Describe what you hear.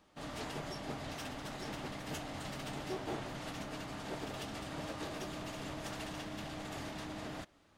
Recorded on an empty school bus with clanky disabled equipment nearby
ambience, truck